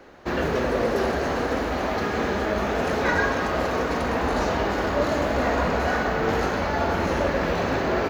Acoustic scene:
crowded indoor